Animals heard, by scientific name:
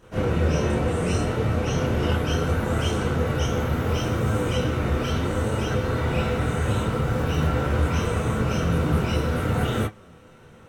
Yoyetta cumberlandi